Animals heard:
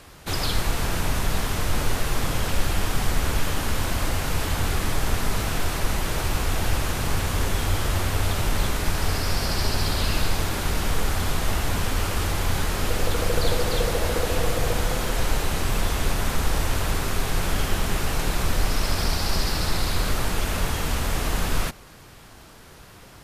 Ovenbird, Pileated Woodpecker, Pine Warbler